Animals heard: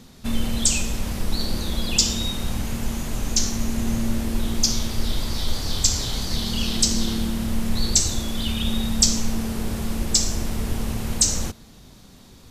Black-and-white Warbler, Eastern Chipmunk, Eastern Wood pewee, Ovenbird, Red-eyed Vireo